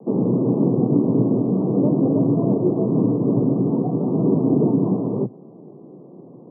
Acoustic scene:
subway